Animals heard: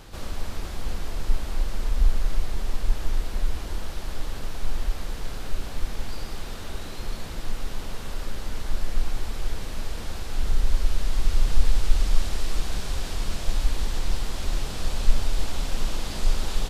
Eastern Wood pewee